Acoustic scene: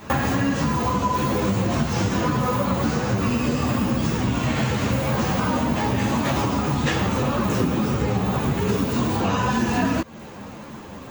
cafe